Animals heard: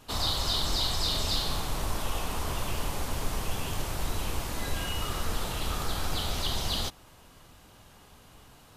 American Crow, Ovenbird, Wood Thrush